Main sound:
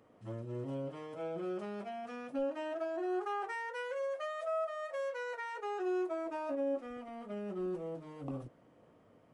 saxophone